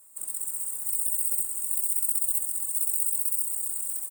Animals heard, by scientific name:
Tettigonia viridissima